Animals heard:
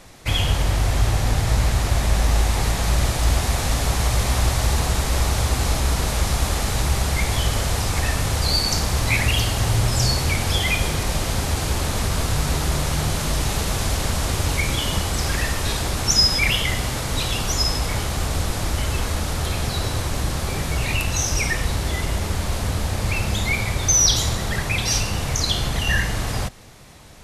Gray Catbird